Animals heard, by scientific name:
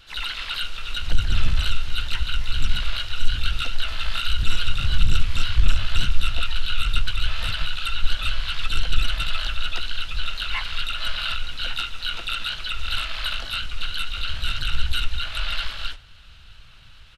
Boana bischoffi, Scinax perereca, Sphaenorhynchus surdus